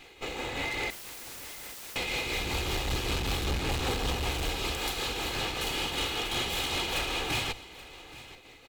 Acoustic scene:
subway station